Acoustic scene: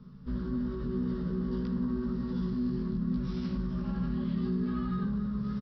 cafe